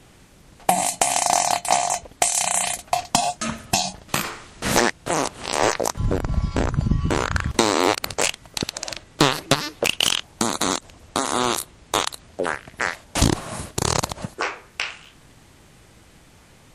many farts
explosion, noise, flatulation, frogs, aliens, car, frog, poot, computer, fart, snore, race, beat, flatulence, laser, space, nascar, ship, gas